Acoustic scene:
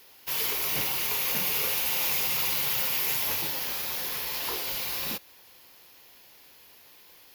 restroom